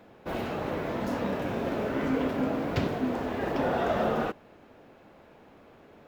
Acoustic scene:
crowded indoor